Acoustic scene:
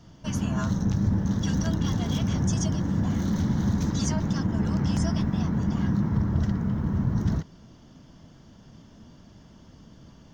car